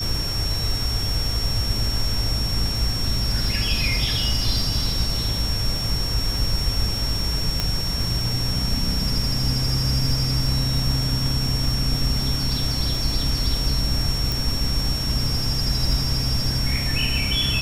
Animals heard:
Black-capped Chickadee, Dark-eyed Junco, Ovenbird, Swainson's Thrush